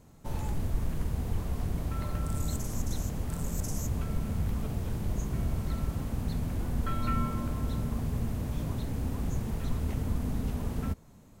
A stereo field recording of Alcatraz island which has a bouy on the L side and bugs/seagull on the R side